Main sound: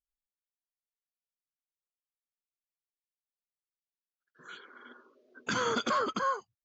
cough